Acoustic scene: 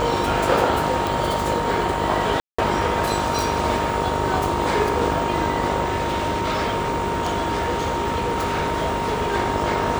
restaurant